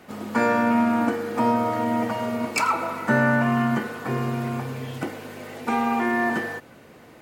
String in the make 3
Uneek guitar experiments created by Andrew Thackray
Guitar, Instrumental, strings